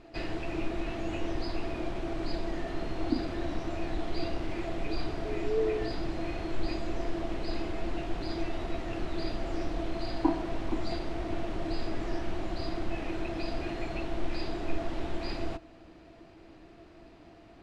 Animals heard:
White-tipped Dove, unidentified bird